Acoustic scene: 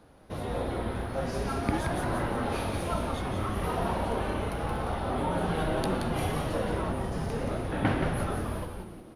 cafe